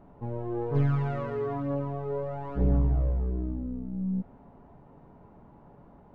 strange music for some type of background that is anxious or suspenseful and weird. Made in fruity loops
backdrop, background, music, soundscape, suspenseful, weird